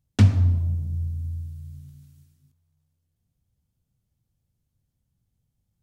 Middle Tom Of God Wet 010
drum, drumset, kit, middle, pack, realistic, set, tom